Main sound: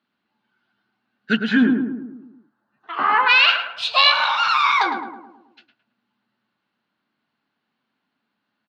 sneeze